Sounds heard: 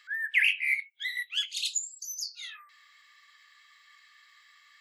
bird, wild animals, animal